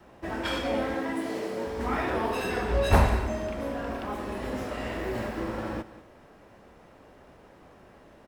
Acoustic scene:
cafe